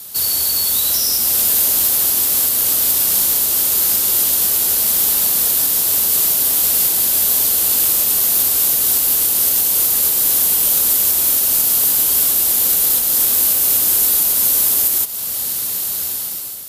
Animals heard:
Black-throated Green Warbler